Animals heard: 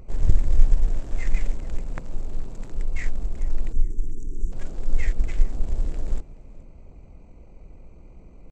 Hawaii Amakihi